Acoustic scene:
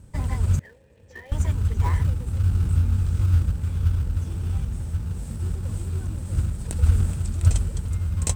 car